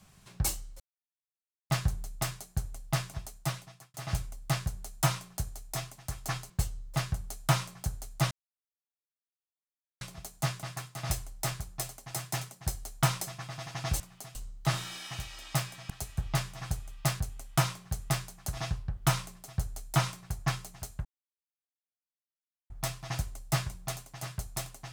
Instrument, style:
drum kit, dance